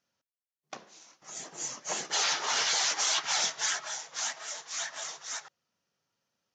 saw cutting wood
Just A saw noise made with a staple and a pizza box :)
basic-waveform, saw, saw-wave, waveform